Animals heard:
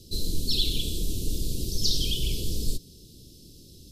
Black-throated Blue Warbler, Red-eyed Vireo